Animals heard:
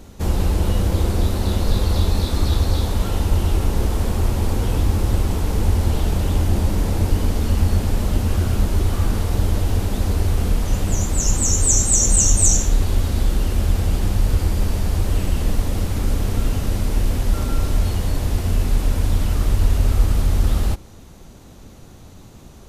American Crow, Black-and-white Warbler, Black-throated Green Warbler, Ovenbird, Red-eyed Vireo